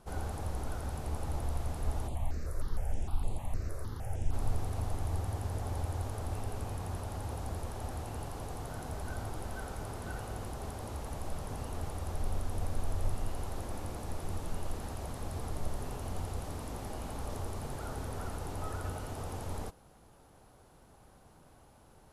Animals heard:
American Crow